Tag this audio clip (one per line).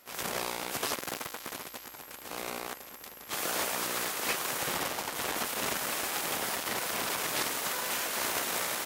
glitches
static
electromagnetic
EMF
glitch
soundscape
hum
electromagnetic-pickup
iphone
weird
machine
ambience
electromagnetic-field
field-recording
drone
noise
experimental
smartphone
electronic
radio
effect
computer
ambient
strange
fx
electro-pickup
buzz
interference
electromagnetic-frequencies
electrical